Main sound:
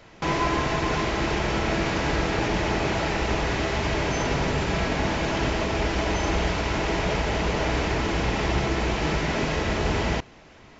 fan